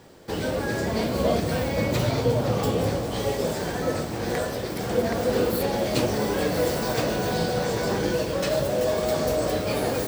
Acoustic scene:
crowded indoor